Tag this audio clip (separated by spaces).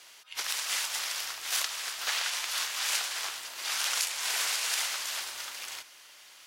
bush bushes noise shrubbery